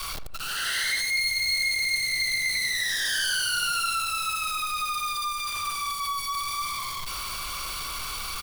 squeak-toy-scream ps01
A snippet from one of my squeak toy sounds, paulstretched in Audacity. Sounds like one of those screams heard in horror movies.
scary, scream, horror, creepy, paulstretch